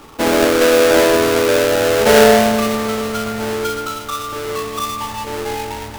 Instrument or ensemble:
solo piano